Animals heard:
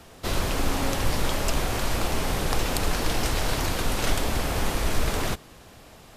Ovenbird